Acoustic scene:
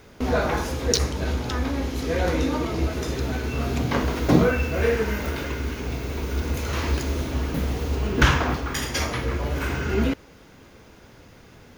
restaurant